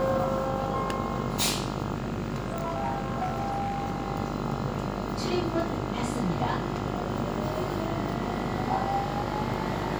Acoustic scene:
subway